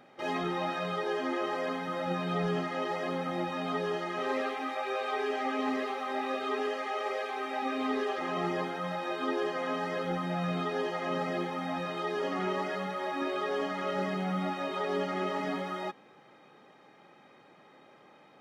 Short piece of music thought as a background to make feel the viewer-listener uncomfortable.
ambience, atmosphere, dark, music